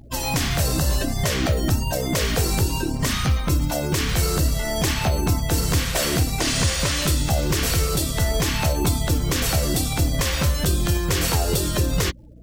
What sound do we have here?
Charade 134 Dm
EDM Electronic Music Dance 134 BPM
134, BPM, Dance, EDM, Electronic, Music